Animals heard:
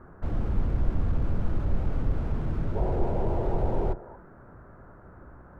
Black-throated Green Warbler